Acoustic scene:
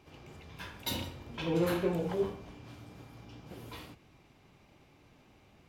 restaurant